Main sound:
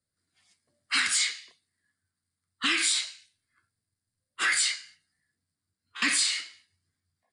sneeze